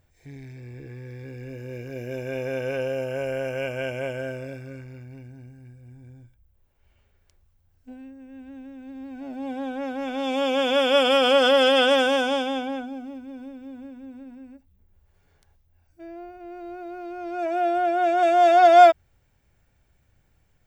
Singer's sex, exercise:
male, long tones